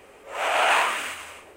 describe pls
saltar mover volar
mover, volar